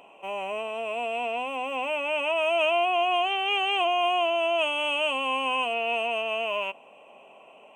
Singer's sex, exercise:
male, scales